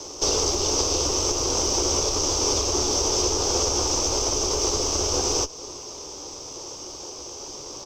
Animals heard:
Ovenbird